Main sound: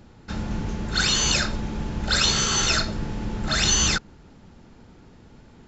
slide rail